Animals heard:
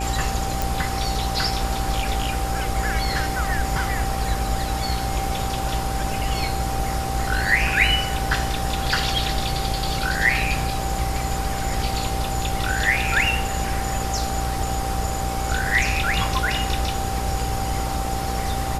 Slate-colored Boubou